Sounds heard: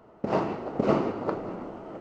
fireworks, explosion